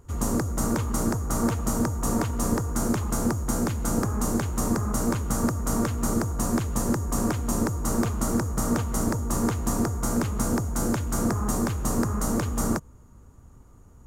HARD TECHNO BY KRIS DEMO V2
hi did this my sefe on ableton live and made the kick drum from scratch hope u like it :)
bass, bassline, beat, clap, club, dance, hard, hard-bass, hardbeat, hardcore, hard-dance, harder-bass, hard-rave, hard-techno, loop, night-club, rave, techno, tune